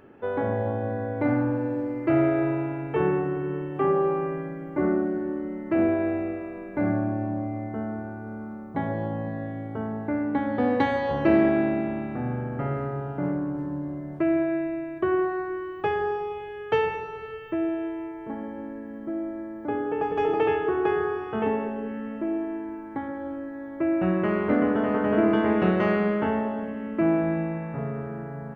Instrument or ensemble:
solo piano